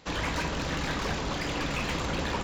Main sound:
pump